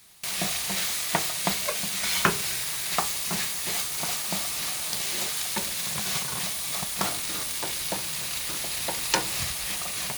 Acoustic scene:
kitchen